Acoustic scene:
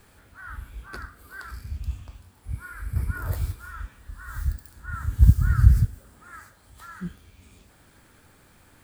park